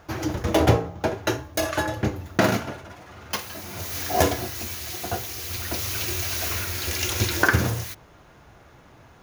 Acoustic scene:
kitchen